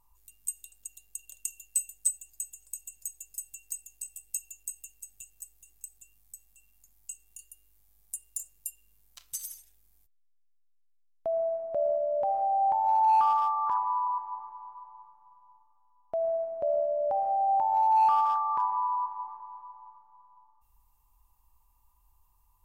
TAI cep melodi 000
This is a melody for my mobile. I want my cellphone rings but not disturbs anyone. If I don't hear the tea spoon noise, the break time bell of the facility rings.
bell, spoon, mobile, alarm, non-disturbing, melody, reverb, tea, phone